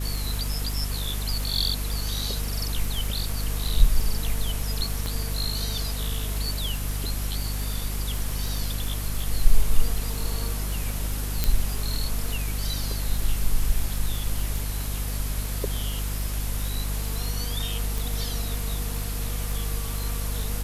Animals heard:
Eurasian Skylark, Hawaii Amakihi